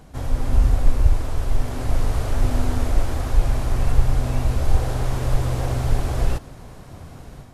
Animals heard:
Tufted Titmouse